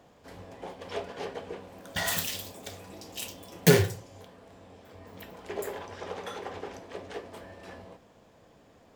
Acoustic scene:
restroom